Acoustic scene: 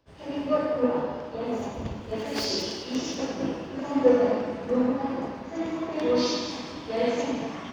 crowded indoor